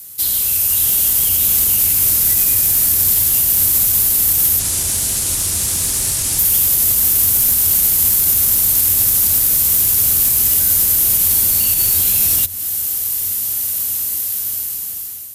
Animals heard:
Black-throated Green Warbler, Ovenbird, Scarlet Tanager, Wood Thrush